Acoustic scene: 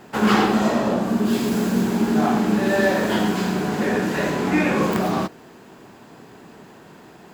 restaurant